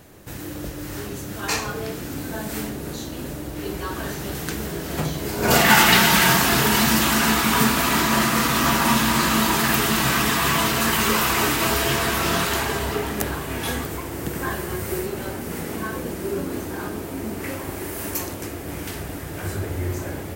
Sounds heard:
light switch, toilet flushing